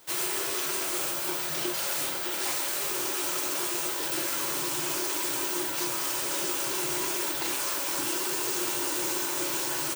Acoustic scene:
restroom